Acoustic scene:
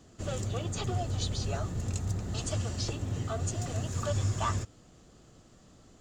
car